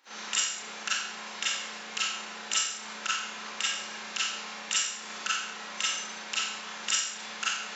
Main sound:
valve